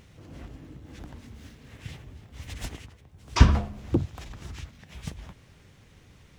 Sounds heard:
door open close